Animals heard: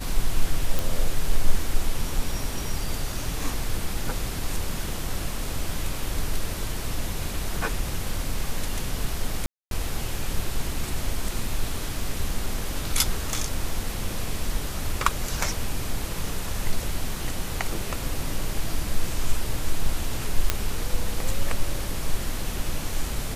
Black-throated Green Warbler